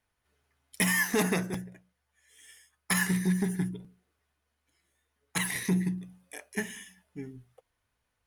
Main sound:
laughter